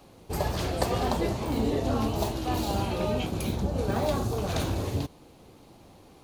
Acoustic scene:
crowded indoor